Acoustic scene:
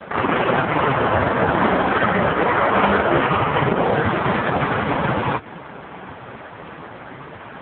residential area